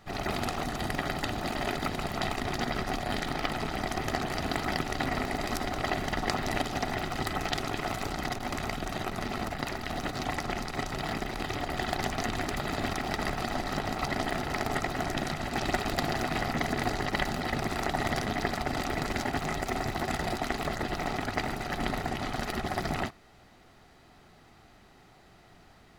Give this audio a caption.
Close mic recording of boiling soup.